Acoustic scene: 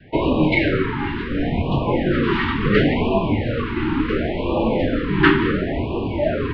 restaurant